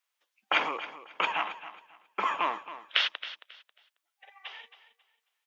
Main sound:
cough